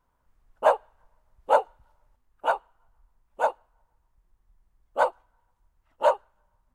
Barking Dog
Barking Shiba Inu
animal, bark, barking, Dog, small